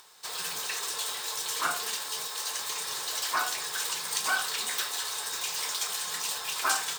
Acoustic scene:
restroom